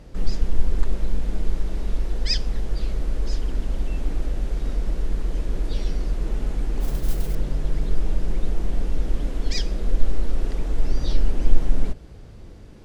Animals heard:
Hawaii Amakihi